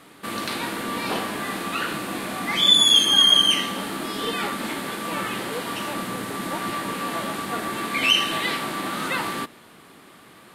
надувные объекты
Recorded 27.08.2015 childrens playing
attraction, child, children, field-recording, happy, kid, laugh, laughing, peaceful, playing, russia